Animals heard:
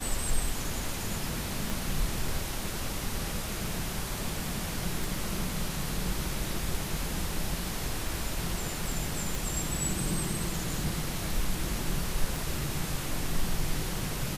Golden-crowned Kinglet